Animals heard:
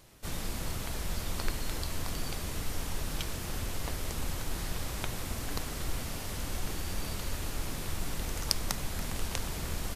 Winter Wren